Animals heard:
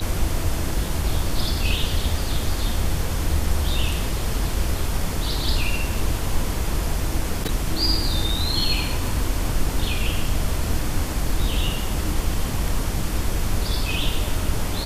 Eastern Wood pewee, Ovenbird, Red-eyed Vireo